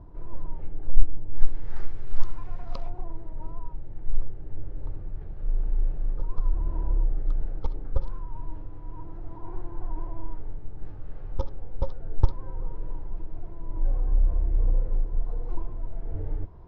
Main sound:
mosquito